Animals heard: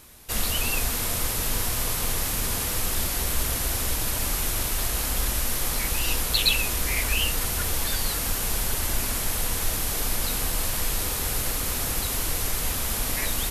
Eurasian Skylark, Hawaii Amakihi, House Finch, Red-billed Leiothrix